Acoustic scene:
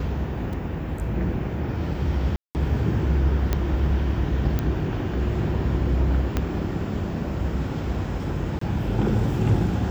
residential area